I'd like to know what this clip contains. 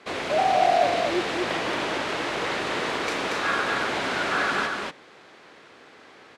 gentle breeze 3
Gentle Breeze
All the best.
Dharmendra Chakrasali
Field-Recording, Farm, Atmosphere